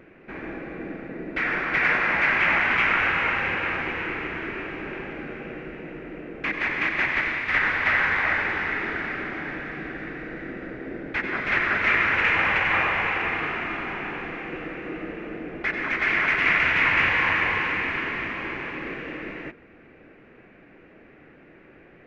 These amazing space FX thunderclap sounds were created in Ableton Live, using a signal chain involving a feedback loop.
The original sound was me clapping my hands or snapping my fingers.
The was captured by a cheap webmic, passed through a noise gate and fed into Destructonoid (a VST audio triggered synth by RunBeerRun), then the signal goes through ComputerProg (a sequenced gate VST by RunBeerRun) a flanger and a delay echo then to the sound output.
A feedback loop picks the signal up after the delay mentioned above, adds a second 100% wet delay at 4/120, feeds into DtBlkFX (set to some pitch shifting effect), then there is a gain boost and the signal is fed back to the audio input of Destructonoid.
Wonza !